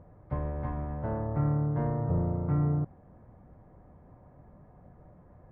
Few notes being played on digital sampled piano.
few-notes, piano, low, notes, samples